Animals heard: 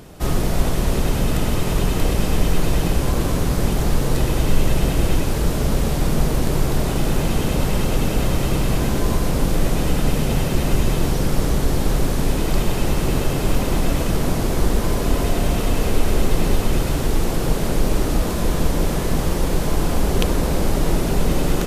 Red-breasted Nuthatch